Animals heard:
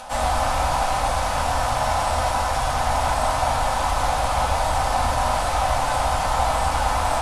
Cedar Waxwing